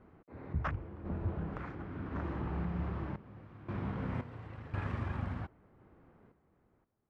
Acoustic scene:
residential area